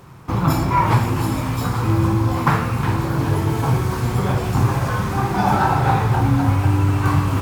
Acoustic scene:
crowded indoor